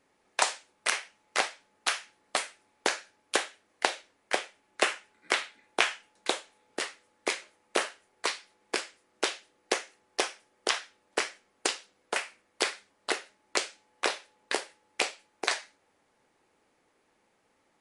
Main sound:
clapping